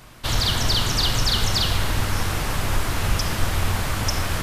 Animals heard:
Ovenbird, Unknown Mammal